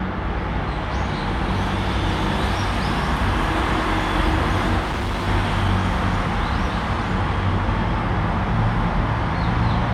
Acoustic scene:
street